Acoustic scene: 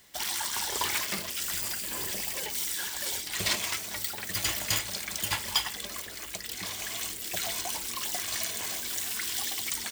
kitchen